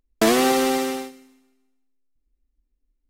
Retro Game Sounds SFX 155
effect, shooting, weapon